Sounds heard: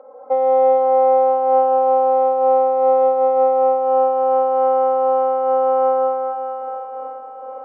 wind instrument and woodwind instrument, musical instrument, music